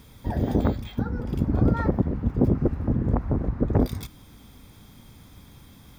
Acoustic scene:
residential area